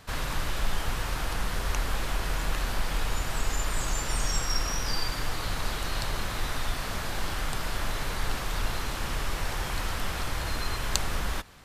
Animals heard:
Black-capped Chickadee, Black-throated Green Warbler, Blackburnian Warbler